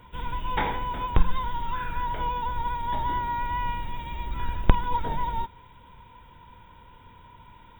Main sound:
mosquito